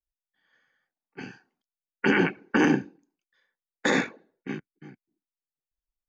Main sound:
throat clearing